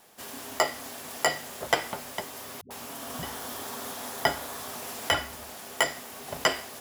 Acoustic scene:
kitchen